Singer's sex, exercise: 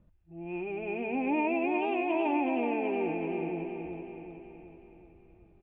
male, scales